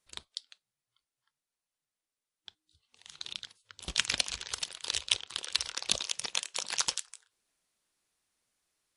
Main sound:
violin